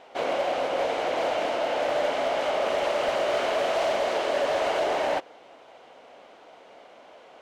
Interior of BART (Bay Area Rapid Transit) commuter train on a northbound train leaving from San Francisco International Airport (SFO). The recording was made in the middle of a mostly empty car, with the left channel oriented to the front and right oriented to the rear, It starts just past the San Bruno station and ends at the Colma Station (this includes one stop, at South San Francisco). This clip includes sections in tunnels (which are the loudest) above ground (relatively quiet) at at stations (with announcements). There is a small amount of passenger chatter audible during the station stops. Recorded with a hand-held Nagra ARES-M, with the green-band clip-on XY microphone.